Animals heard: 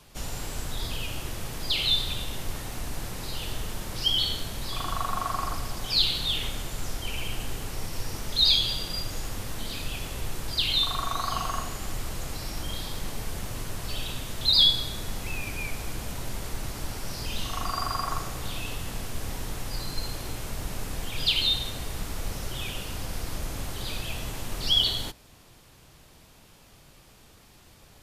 Black-throated Blue Warbler, Black-throated Green Warbler, Blue-headed Vireo, Hairy Woodpecker, Red-eyed Vireo, Unknown